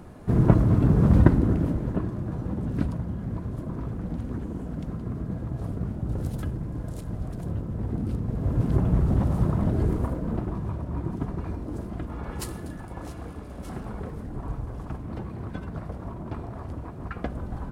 Hand cart on rails
Stereo recording, Tascam DR-40. Location: Patagonian steppe.
desert, rails, cart